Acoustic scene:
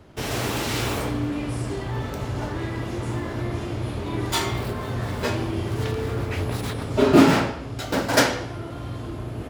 restaurant